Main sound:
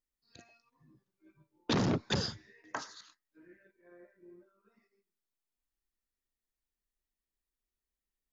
cough